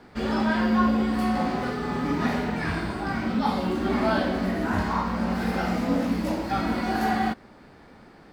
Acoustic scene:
crowded indoor